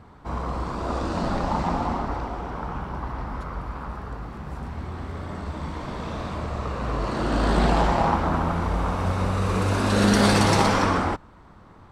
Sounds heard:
car passing by, traffic noise and roadway noise, motor vehicle (road), vehicle, car